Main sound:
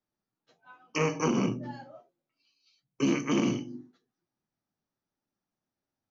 throat clearing